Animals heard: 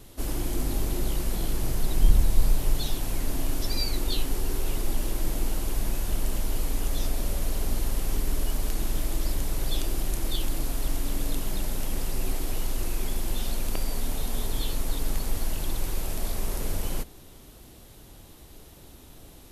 Hawaii Amakihi